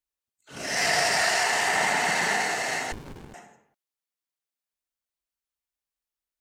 Utahraptor Hiss
Made for a primitive war comic dub